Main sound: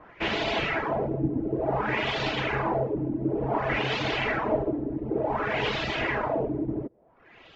fan